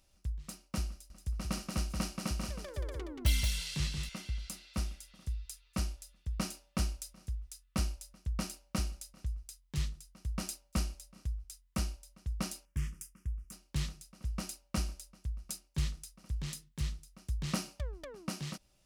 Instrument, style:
drum kit, dance